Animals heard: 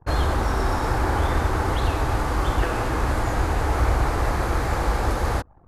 unidentified bird